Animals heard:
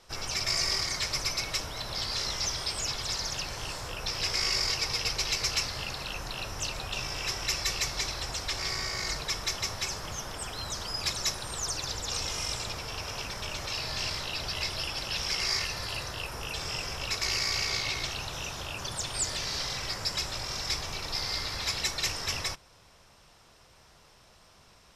Helmeted Guineafowl